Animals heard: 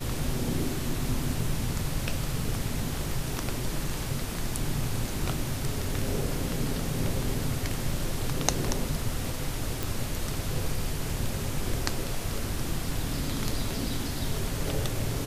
Ovenbird